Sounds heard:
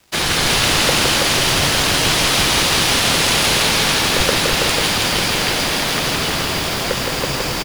wind